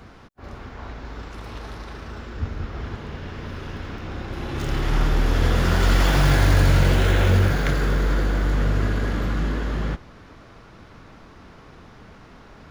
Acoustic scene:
residential area